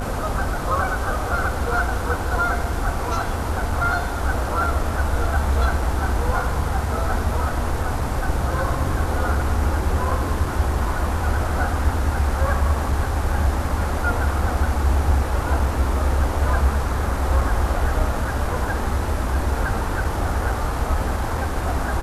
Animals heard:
Canada Goose